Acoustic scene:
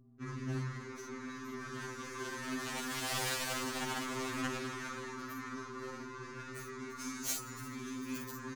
street